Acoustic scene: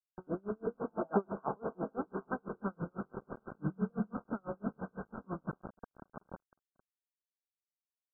crowded indoor